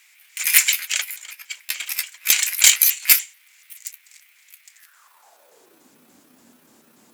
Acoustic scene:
kitchen